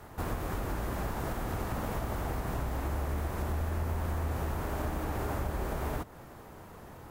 car-by series, bformat, whoosy
Series of car/truck/bus passes recorded on the side of a night time city street. At :21 two guys on bikes with a boombox pass - one of the weirdest sounding things I've recorded.
Ambisonic b-format recording recorded with the Coresound Tetramic in Pittsburgh, PA. *NOTE: you will need to decode this b-format ambisonic file with a plug-in such as the (free)SurroundZone2 which allows you to decode the file to a surround, stereo, or mono format. Also note that these are FuMa bformat files (and opposed to Ambix bformat).
ambisonic, b-format, carby